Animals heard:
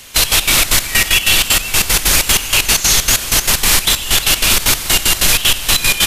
Black-and-white Warbler, Brown Creeper, Eastern Wood pewee, Red-eyed Vireo, Wood Thrush